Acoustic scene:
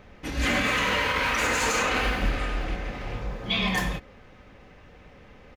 elevator